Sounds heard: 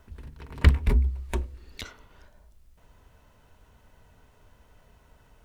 rattle, breathing, respiratory sounds